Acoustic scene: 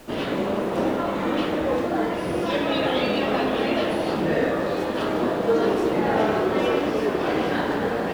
crowded indoor